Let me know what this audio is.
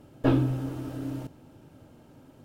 A hit on a bass drum with reverb
bass, drum